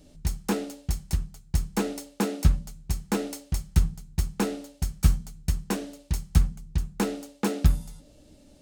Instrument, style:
drum kit, rock